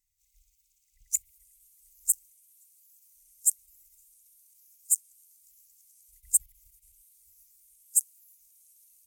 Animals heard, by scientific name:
Psorodonotus macedonicus